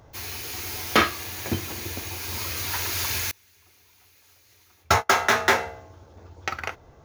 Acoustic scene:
kitchen